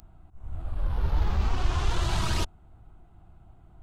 This is a highly flanged passing wash sound to use in jingles